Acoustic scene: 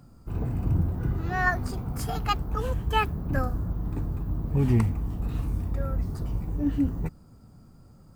car